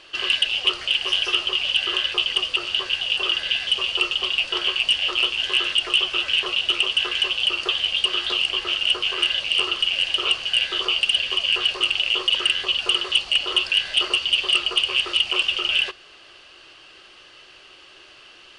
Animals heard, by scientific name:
Boana faber, Physalaemus cuvieri, Scinax perereca, Sphaenorhynchus surdus